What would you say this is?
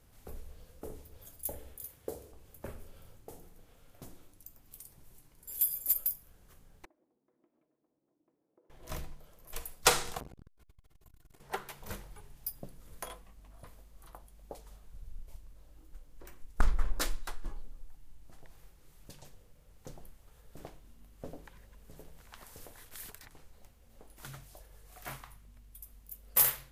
Coming Home 1
Entering my apartment. First I climb the stairs that lead from the street to the door that gives access to the staircase I share with 7 others and find my keys. I unlock the door and open it. I open the mailbox and take the eveningpaper out before closing it again. I climb the stairs to the third floor where I open the door to my apartment. I close it again and walk into my livingroom throwing the keys on the table. I wear those Clarks shoes with very soft soles and corduroy jeans. Recorded with an Edirol-R09.
body, footsteps, noise, stair-climbing